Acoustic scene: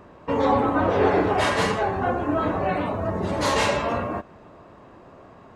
cafe